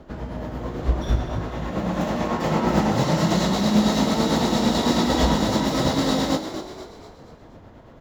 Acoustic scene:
cafe